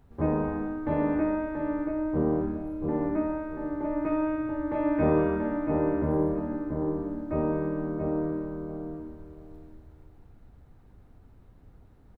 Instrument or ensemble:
solo piano